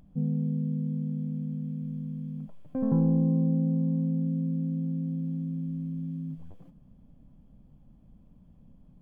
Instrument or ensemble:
electric guitar